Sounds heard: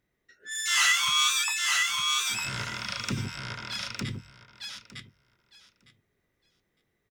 squeak